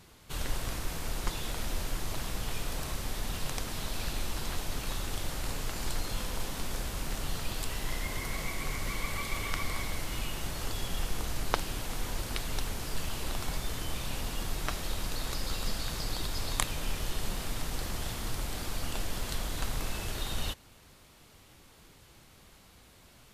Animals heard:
Hermit Thrush, Ovenbird, Pileated Woodpecker, Red-eyed Vireo